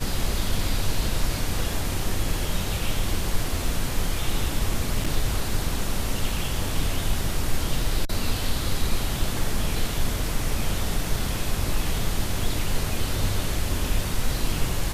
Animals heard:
Red-eyed Vireo